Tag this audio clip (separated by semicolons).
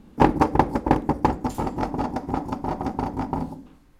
Galliard; UK; grind; School; Primary